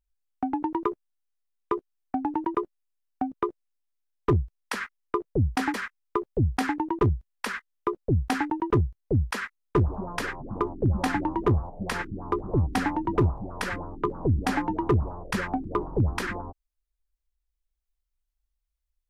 Bongo drum beat loop
claps, loop